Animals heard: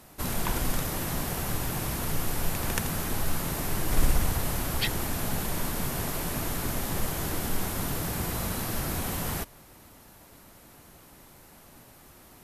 Gray-crowned Rosy-Finch